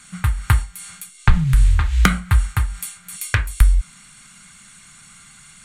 reverb short house beat 116bpm with
reverb short house beat 116bpm
dance, rave, house, 116bpm, loop, electronic, electro, beat, club, techno, trance